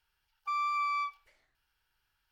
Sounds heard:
wind instrument and woodwind instrument, musical instrument, music